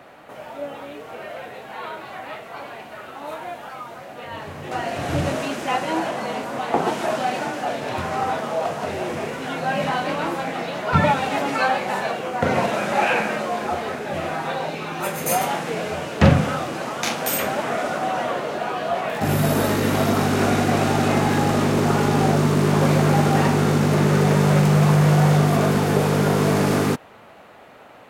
I recorded the sound of making coffee. I textured with the sound of a beach and the voice of people.
Tascam DR-05X
SFX conversion Edited: Adobe + FXs + Textured + Mastered
Music